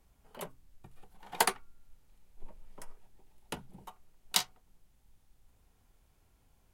Content warning
Switching on the old gramophone.
Recorded in stereo on a Zoom H4 handheld recorder.
gramophone, mechanics, switch-on